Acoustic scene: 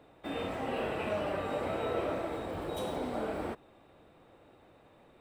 subway station